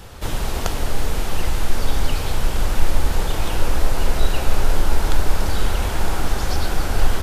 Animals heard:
Black-capped Chickadee, Red-eyed Vireo